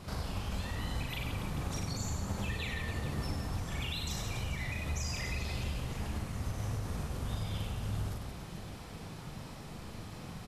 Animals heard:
Gray Catbird